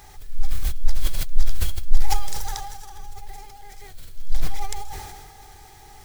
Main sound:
mosquito